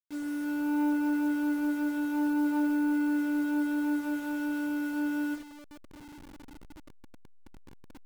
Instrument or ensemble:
baroque tenor recorder